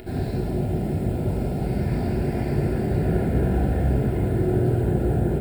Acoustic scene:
street